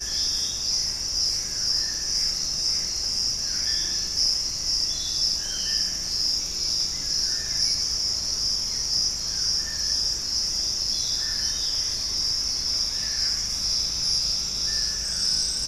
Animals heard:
Black-faced Antthrush, Cinnamon-rumped Foliage-gleaner, Dusky-throated Antshrike, Gray Antbird, Hauxwell's Thrush, unidentified bird